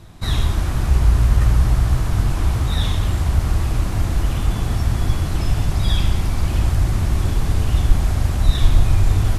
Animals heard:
Northern Flicker